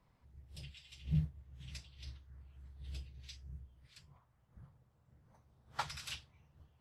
The rusty screen door of an old house in the mountains gets caught in the breeze; it swings open and bobs open and close a couple times before closing. Recorded with an SM-57